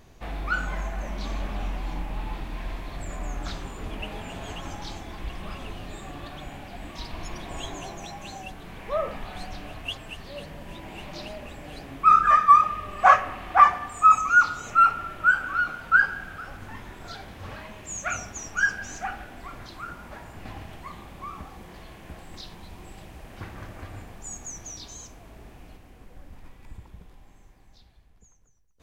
Flock of sheep being moved
A stereo field-recording of a small flock of Welsh Mountain sheep being moved from one field to another along a lane. A Border Collie sheepdog is told off by the farmer while another tethered dog goes mental at being left out of the action. Zoom H2 front on-board mics.
barking, birds, collie, dog, dogs, farmer, field-recording, lambs, moving, sheep, sheepdog, shepherd, shouting, stereo, welsh-mountain-sheep, whistling, xy